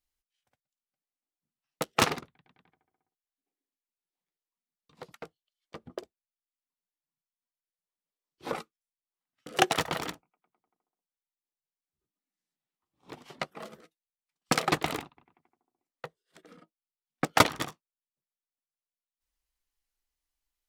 handling picture frame
Grabbing a picture frame off a table. Throwing it down. Multiple times for variety.
frame, handling, picture